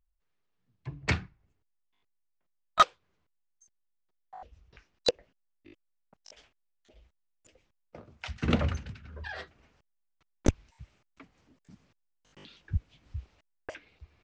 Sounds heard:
door open close, footsteps